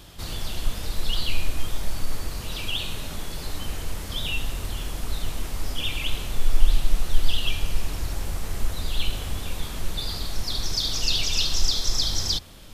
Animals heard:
Black-throated Green Warbler, Eastern Wood pewee, Ovenbird, Red-eyed Vireo